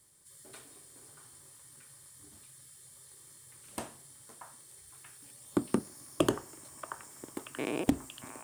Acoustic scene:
kitchen